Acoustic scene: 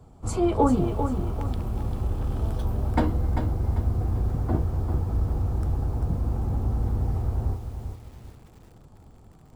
bus